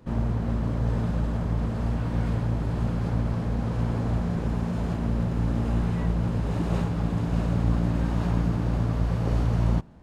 111011 - Venedig - Hafenatmosphaere 1
field recording from the 5th floor of the Hilton Venice hotel in direction of Venice central
boat, field-recording, port, venice